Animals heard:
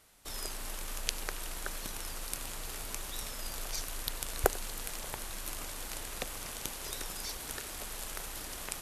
Hawaii Amakihi, Hawaiian Hawk